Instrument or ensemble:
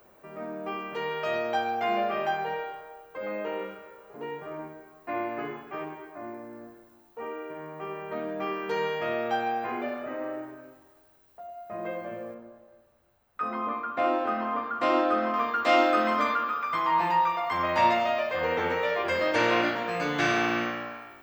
solo piano